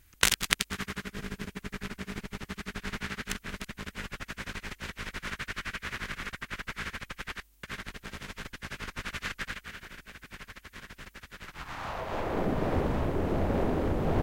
Postprocessed (granularized) sample of me playing Reaktor5Demo.
chirp, experimental, granular